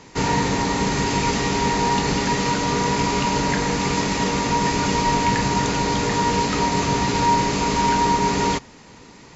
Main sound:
pump